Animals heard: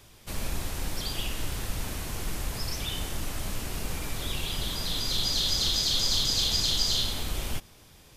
Ovenbird, Red-eyed Vireo